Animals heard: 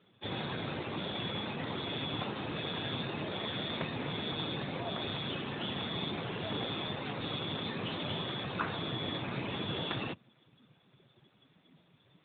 unidentified bird